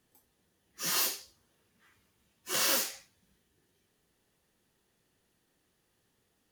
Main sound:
sniff